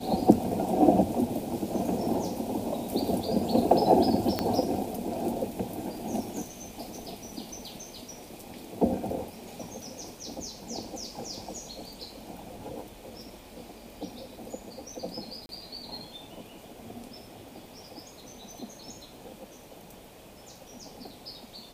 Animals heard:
Brown Woodland-Warbler